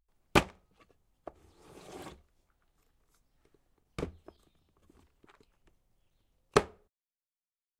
Wooden box on wooden table: wood on wood, slight percussion, wood sliding on wood. Noticeable Impact, slight reverb, slight movement. Recorded with Zoom H4n recorder on an afternoon in Centurion South Africa, and was recorded as part of a Sound Design project for College. A wooden box and a wooden table was used.